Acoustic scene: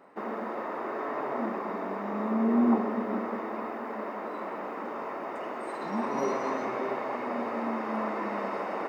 street